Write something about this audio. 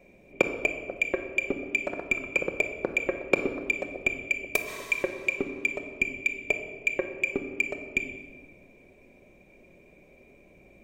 untitled-123bpm-sequence-wet
Pieces of a track I never finished, without the beat. Atmospheric. 123 beats per minute.
This is how I sequenced it originally (without the beat).
sequence, techno, minimal, loop, 123bpm, tech